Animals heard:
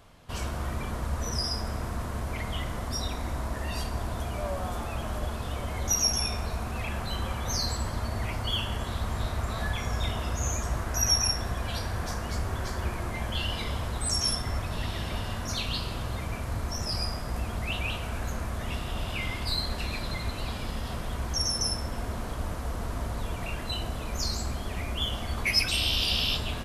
Gray Catbird, Red-winged Blackbird